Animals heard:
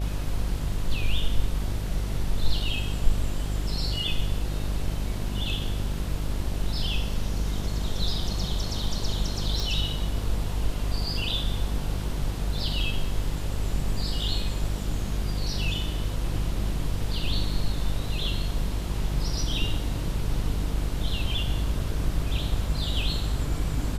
Black-and-white Warbler, Eastern Wood pewee, Northern Parula, Ovenbird, Red-eyed Vireo